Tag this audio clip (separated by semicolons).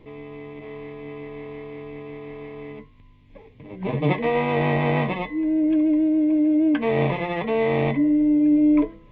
guitar; lo-fi; prepared-guitar